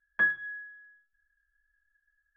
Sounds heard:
piano, keyboard (musical), musical instrument, music